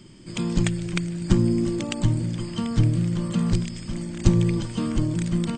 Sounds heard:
fire